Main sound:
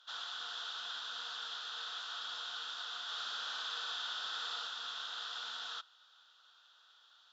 fan